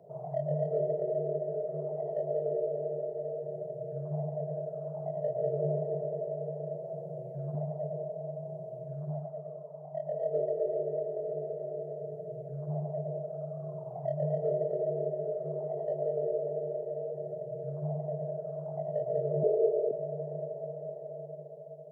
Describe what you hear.
Could be an undersea creature or alien type. I was imagining some sort of echolocation. Enjoy!
Made in FL Studio 10